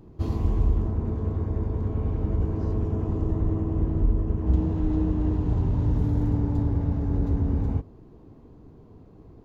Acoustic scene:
car